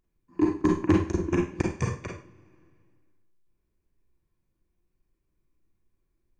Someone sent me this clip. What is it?
A deep and menacing evil male laugh.